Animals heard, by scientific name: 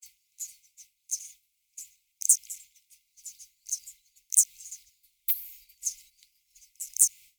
Psorodonotus macedonicus